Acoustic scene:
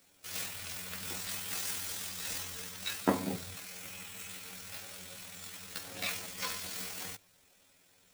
kitchen